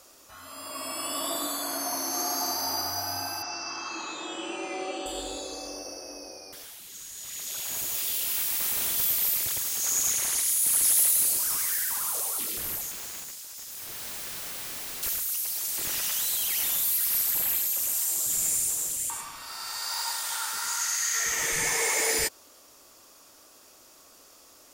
Space Drone 19
This sample is part of the "Space Drone 2" sample pack. 5 minutes of pure ambient space drone. Mainly higher frequency screams & space noises.